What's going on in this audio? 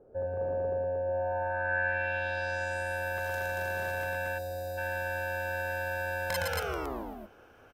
PGJ TelPickupCoil Recording Raw.07 Exterior Hard Drive
In the spirit of the jam, as a thank you for the chance to be a part of such an awesome event and to meet new incredibly talented people, I decided to give away for free some samples of recording I did of electric current and some final SFX that were used in the game. I hope you find these useful!
This is raw sample of an exterior hard drive switching on and off I recorded with a telephone pickup coil, during the Prometheus Game Jam of 2017 in the town of Lavrio. This was heavily processed for our game "Breach" for various SFX.
drive, electric-current, electricity, hard, hum, noise, shut-down, start-up, telephone-pickup-coil